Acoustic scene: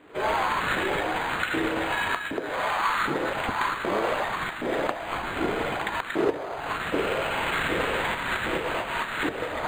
kitchen